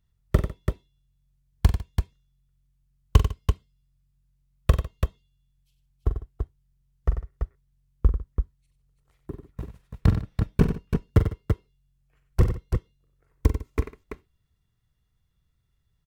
basketball catch
Catching basketball sound recorded with H5 Zoom with NTG-3 mic.